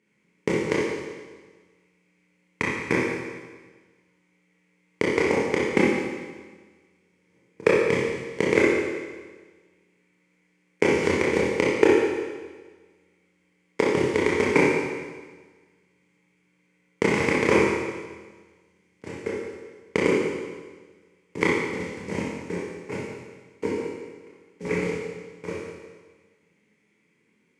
jack pull01
This is the ambient sound of a bass guitar being plugged and unplugged from a Traynor 2-15 tube amp. I sort of play with it a bit, so there are various examples of the sound.
Recorded in stereo using a Tascam DR-05 about 1' in front of the amp.
cord, crunch, electric, guitar, noise, static, unplugged